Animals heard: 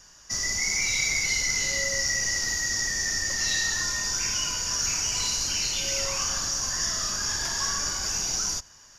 Buff-throated Saltator, Gray-fronted Dove, Rufous-fronted Antthrush